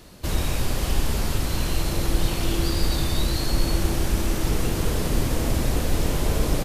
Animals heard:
Eastern Wood pewee, Red-eyed Vireo